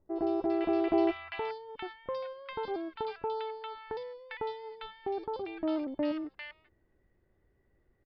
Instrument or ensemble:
acoustic guitar